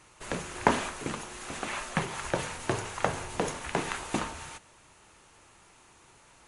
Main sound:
footsteps